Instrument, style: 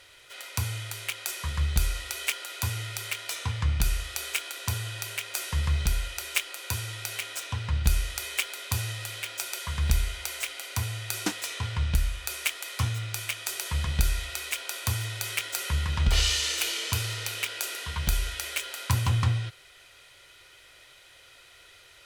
drum kit, latin